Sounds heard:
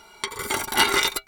dishes and pots and pans, glass, domestic sounds and home sounds